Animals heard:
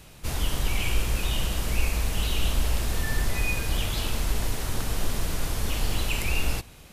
Hermit Thrush, Ovenbird, Red-eyed Vireo, Scarlet Tanager